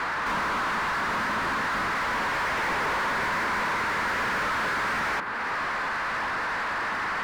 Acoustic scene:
street